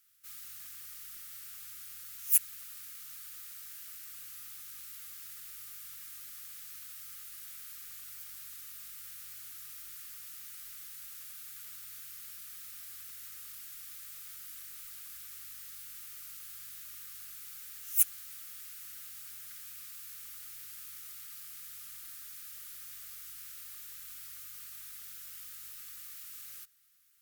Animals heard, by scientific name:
Poecilimon affinis